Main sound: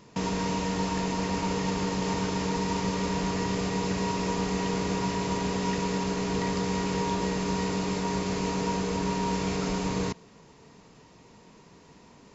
pump